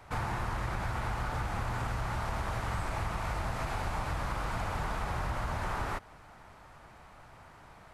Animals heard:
unidentified bird